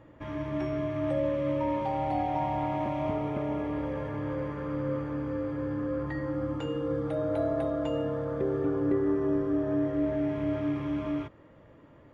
Spooky Music
A short scary music box background track.
horror, scary, spook, child, toy, box, background, bell